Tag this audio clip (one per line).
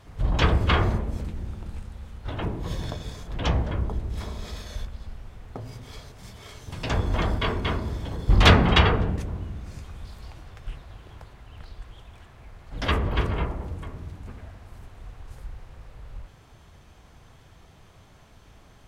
brick
fx
metal
sound
strange